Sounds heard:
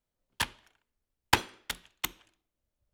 computer keyboard, typing, domestic sounds and home sounds